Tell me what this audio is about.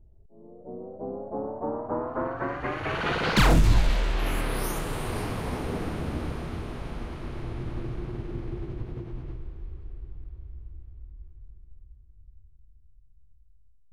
The spaceship's large ray gun fires.
atmosphere, large, laser, ray-gun, science-fiction, sci-fi, spaceship, technology